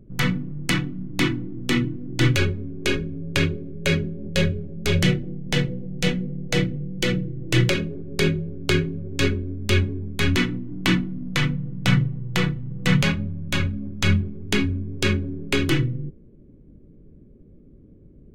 Deep House #1
Sine Chords in Serum